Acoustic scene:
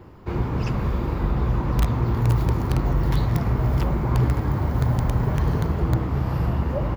park